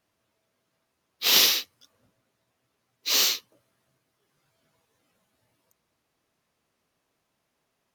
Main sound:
sniff